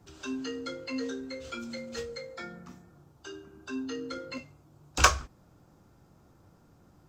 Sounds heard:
door open close, footsteps, phone ringing